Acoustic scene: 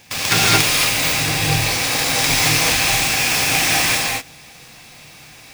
kitchen